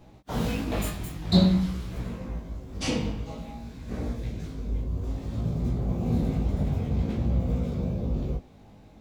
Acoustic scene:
elevator